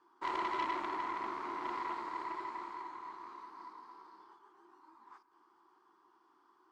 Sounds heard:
engine